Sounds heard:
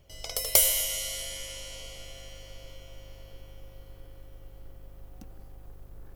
tap